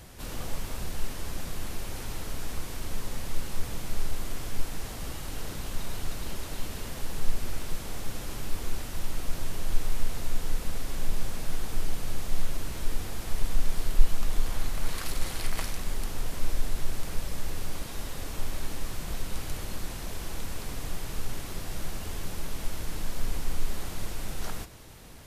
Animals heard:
Ovenbird